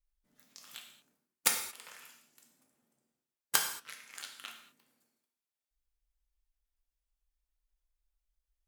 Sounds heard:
splash and splatter, liquid